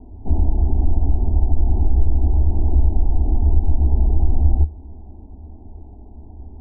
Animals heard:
Red-eyed Vireo